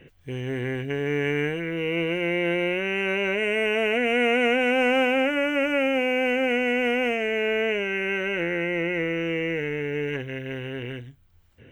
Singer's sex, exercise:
male, scales